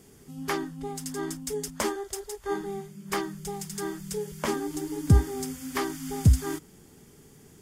Loop NatureGoddess 01
A music loop to be used in storydriven and reflective games with puzzle and philosophical elements.
game, gamedev, gamedeveloping, games, gaming, indiedev, indiegamedev, loop, music, music-loop, Philosophical, Puzzle, sfx, Thoughtful, video-game, videogame, videogames